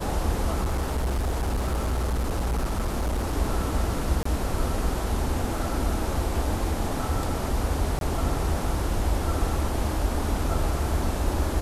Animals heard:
Canada Goose